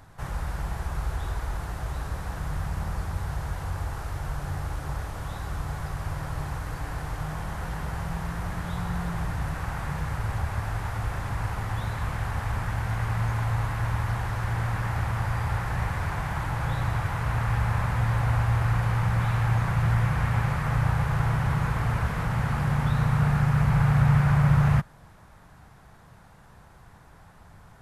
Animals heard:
Eastern Towhee